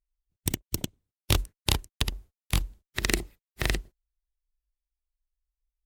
Dials on a Sony A7III.